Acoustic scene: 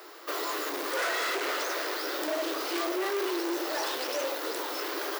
park